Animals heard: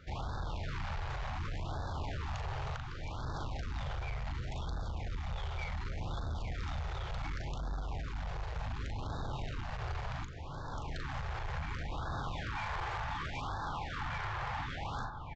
Black-capped Chickadee, Northern Cardinal